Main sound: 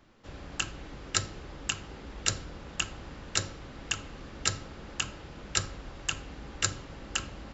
valve